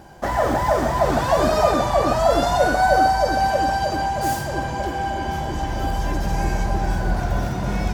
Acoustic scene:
street